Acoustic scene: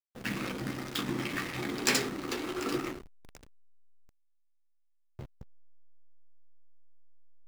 restroom